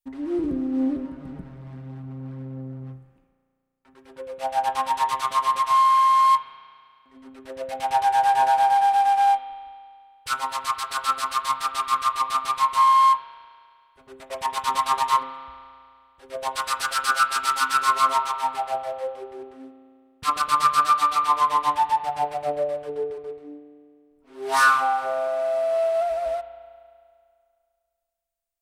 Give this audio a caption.
The Fujara - A MakeNoise Morphagene Reel
The sound of the fujara - a large, sophisticated, Slovakian folk shepherd's overtone fipple flute of unique design - formatted for use with the MakeNoise Morphagene eurorack synthesizer module.
Please link to this page or to the above originals, if you use it for any releases of your own.